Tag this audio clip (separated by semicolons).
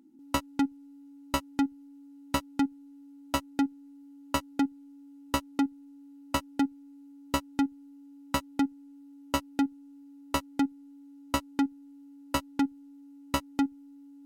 Modular; Mungo; Synth; W0